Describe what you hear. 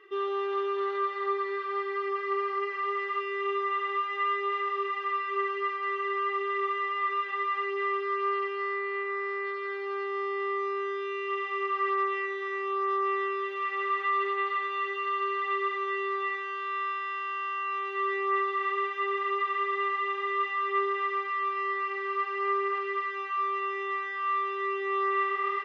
EBow guitar drone - G3
An EBow-ed guitar drone in the key of G minor
In this instance the note sustained is G3
Performed with an EBow on a Gibson SG with P90 pickups
Can be layered with the other drones in this pack for a piece of music in Gm
drone, EBow, G-minor, guitar, sustained-note